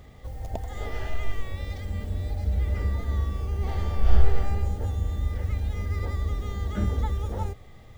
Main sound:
mosquito